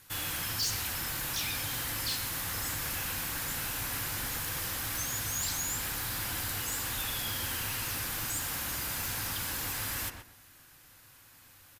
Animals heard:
Red-cheeked Cordonbleu